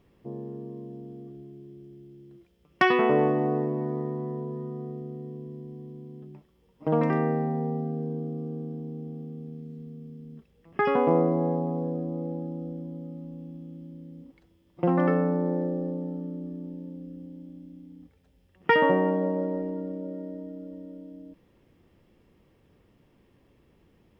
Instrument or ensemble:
electric guitar